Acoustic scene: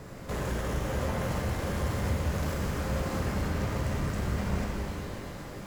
residential area